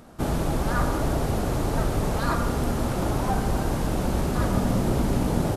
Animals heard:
Canada Goose